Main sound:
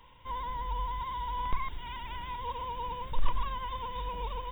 mosquito